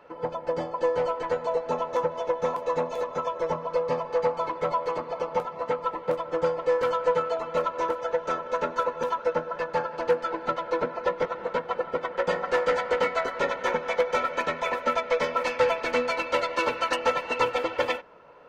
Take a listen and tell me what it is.
A guitar-like synth "arpeggiated" sequence. In a wide space.
Part 1 : light.
Arpeggio, Plucked, Saturation, Space, Strings, Synth, Tape, Wide